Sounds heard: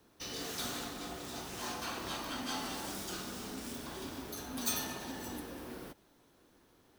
bird, wild animals, animal